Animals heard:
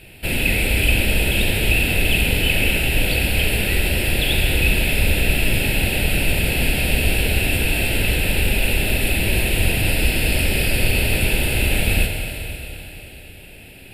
Black-headed Grosbeak, Orange-crowned Warbler